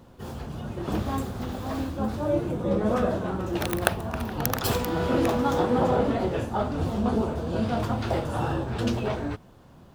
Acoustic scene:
crowded indoor